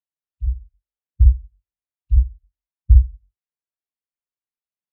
Sonido de pasos de criatura grande